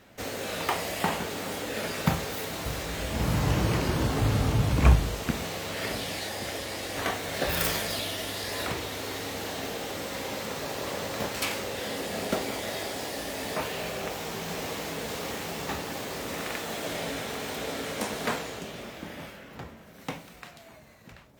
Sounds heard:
footsteps, vacuum cleaner, wardrobe drawer open close